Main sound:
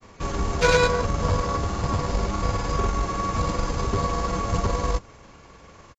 slide rail